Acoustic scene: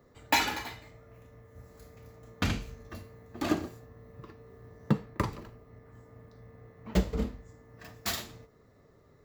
kitchen